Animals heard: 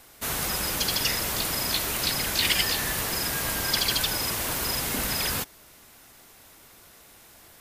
Mariqua Sunbird